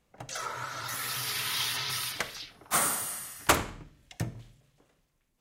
Using a soda stream to fizz up a bottle of water. File conaind a gas hiss and some clunks as the bottle is put in and removed.